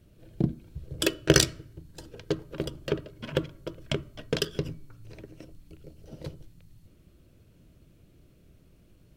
Drumming with my finger on a metallic, wet sink.
Recorded with Sony TCD D10 PRO II & Sennheiser MD21U.